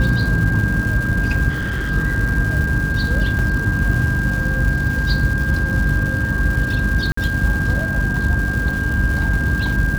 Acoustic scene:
park